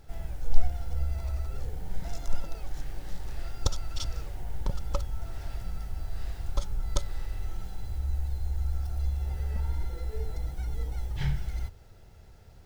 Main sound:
mosquito